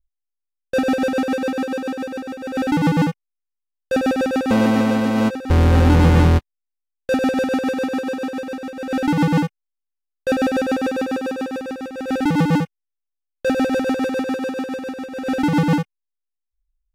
Reeses Puffs
This was made using BeepBox, a free website where u can make sounds! You should check it out.
01010011 01110000 01110101 01100100 01100100 01111001 01010000 01101111 01110100 01100001 01110100 01101111 0001010 0001010